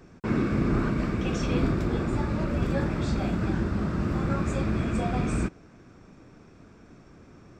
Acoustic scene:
subway